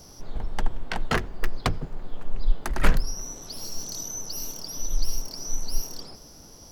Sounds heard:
bird, wild animals, animal